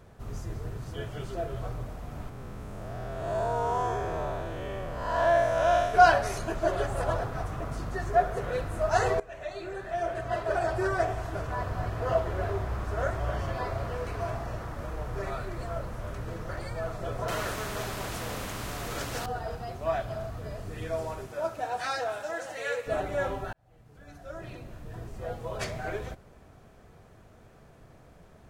Extended teenage or older voices, party, Canadian, distant (2011). Sony M10.